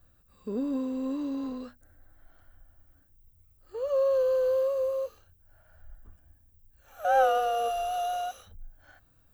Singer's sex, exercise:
female, long tones